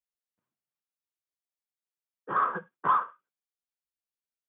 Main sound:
cough